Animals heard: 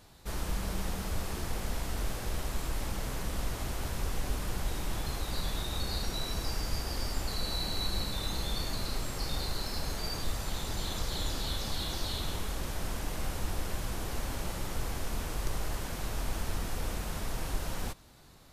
Ovenbird, Winter Wren